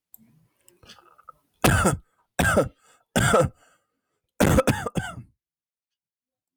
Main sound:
cough